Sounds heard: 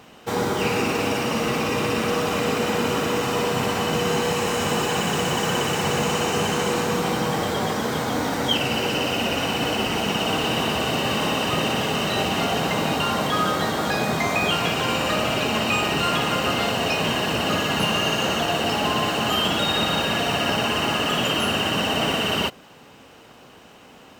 bell ringing, phone ringing, vacuum cleaner